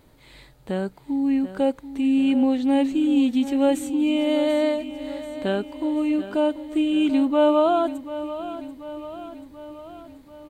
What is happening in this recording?
Mama`s songs